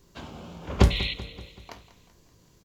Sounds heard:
wardrobe drawer open close